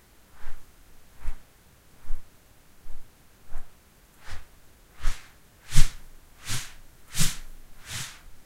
This is the raw version, I also uploaded a denoised one.
I swang a straw broom.